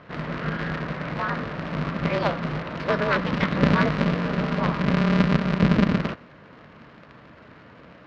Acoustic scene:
residential area